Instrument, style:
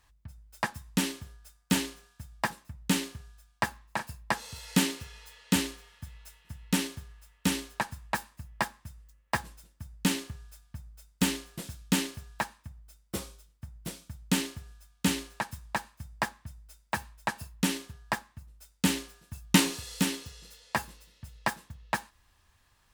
drum kit, reggae